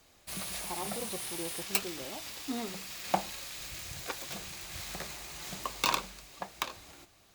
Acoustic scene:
kitchen